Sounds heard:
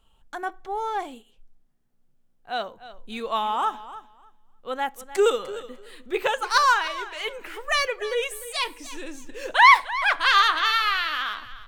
laughter, human voice